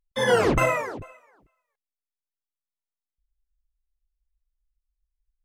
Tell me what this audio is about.
I used FL Studio 11 to create this effect, I filter the sound with Gross Beat plugins.